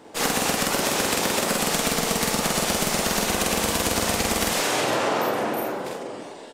Authentic M60 Firing
This is a real M60 machine gun being fired.
Fire, Gun, Gunshot, Machine, Shot